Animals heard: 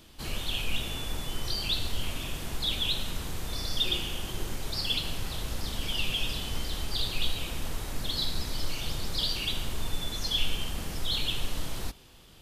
Black-capped Chickadee, Chestnut-sided Warbler, Ovenbird, Red-eyed Vireo